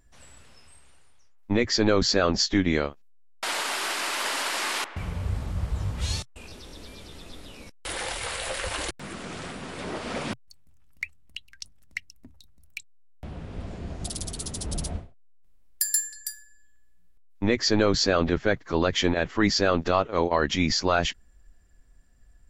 Forest and Waterfall Ambience
* Mix : 7 different sound FX
2 line forest and birds sound + 2 line waterfall sound + 1 line river sound + 1 line wind sound + 1 line jingle and water drop sound
* Record: Zoom H4N Pro, Steinberg UR22, Blue Spark, iPad 2
* Plugin: 30 Bond EQ + FabFilter Pro R + FabFilter L
amb, ambiance, ambience, ambient, atmos, atmosphere, background, fx, general-noise, nature, soundscape, water, white-noise, wind